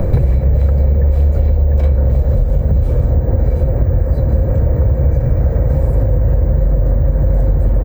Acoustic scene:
car